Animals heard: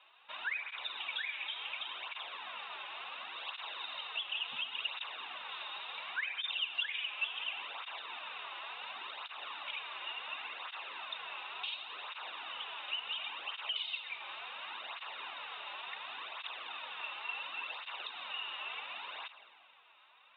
Common Bulbul, Slate-colored Boubou, Sulphur-breasted Bushshrike